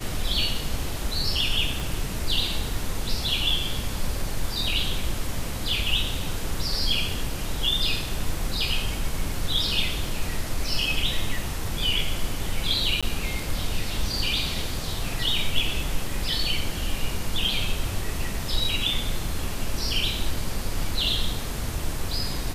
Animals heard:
American Robin, Ovenbird, Red-eyed Vireo